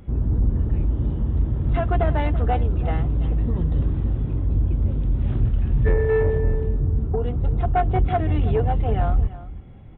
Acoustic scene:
car